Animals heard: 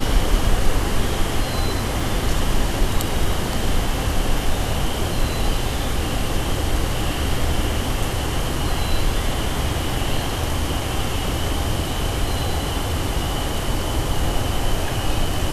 Black-capped Chickadee